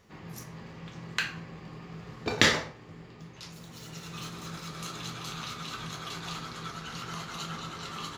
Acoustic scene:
restroom